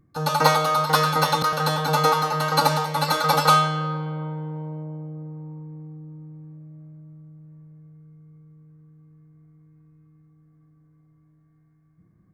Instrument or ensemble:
dan tranh